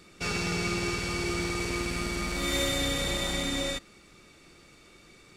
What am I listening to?
Circuit 7 - Synth 2
Synth Loop
124 BPM
Key of F Minor
bass, dance, analog, electronic, psychedelic, digital, beat, portland, experimental, lofi, music, percussion, dark, sample, electronica, industrial, processed, synthesizer, synth, oregon, evolving, noise, ambient, downtempo, hardware, loop